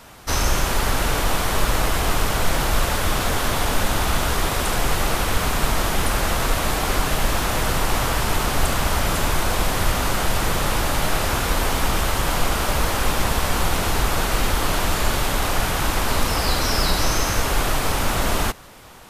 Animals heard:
Black-throated Blue Warbler